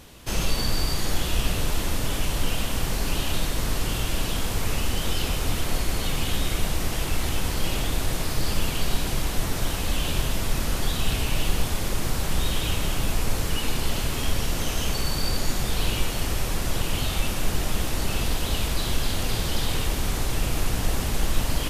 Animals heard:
Black-capped Chickadee, Black-throated Green Warbler, Ovenbird, Red-eyed Vireo